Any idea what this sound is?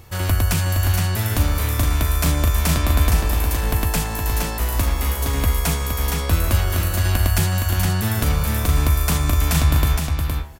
Melodic Synths
electronic, loop, music, synth